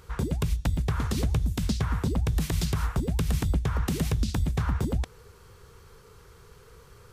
hip hop beat 21
sound song sample loop
beat, dance, disko, Dj, hip, hop, lied, loop, rap, RB, sample, song, sound